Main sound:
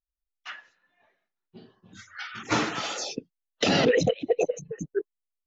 cough